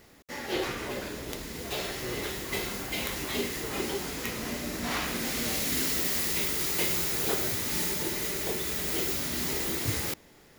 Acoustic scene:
restaurant